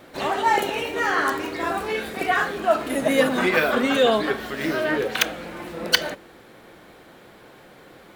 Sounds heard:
speech, human voice